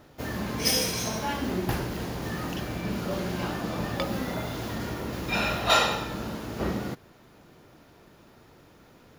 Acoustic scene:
restaurant